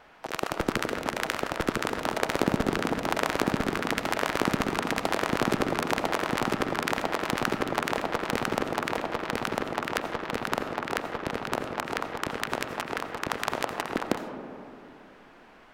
synthetic, cricket-like sounds/atmo made with my reaktor-ensemble "RmCricket"